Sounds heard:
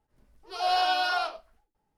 livestock and farm animals and working animals, animal